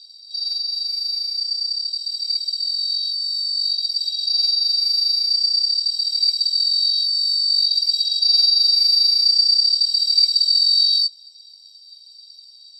I tried to create the sound that is sometimes generated when the railway wagon's iron wheels do not match the rails in a sharp bend. Took me several minutes with the waveform generator and modulation by means of a tone generator.